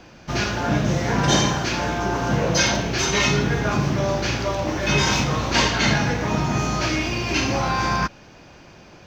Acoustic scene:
crowded indoor